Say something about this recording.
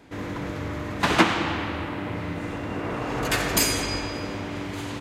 sweets machine on bus station os.sobieskiego 06.04.2016
06.04.2016: soundwalk with my student (exercise during Ethnological Workshop: Anthropology of Sound). The Os. Sobieskiego in Poznań. Sound of the sweets-machine inside The Bus Station building. Recordist: Anna Weronika Czerwińska.